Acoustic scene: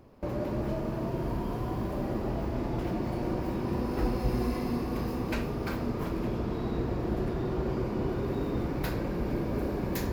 subway